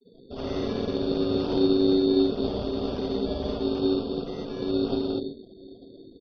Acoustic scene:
bus